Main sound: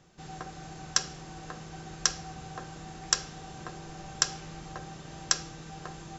valve